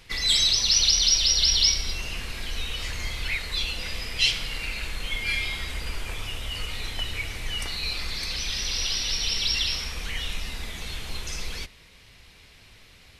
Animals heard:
Apapane, Hawaii Amakihi, Iiwi